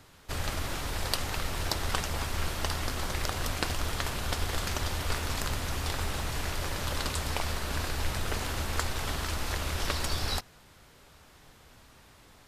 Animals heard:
Ovenbird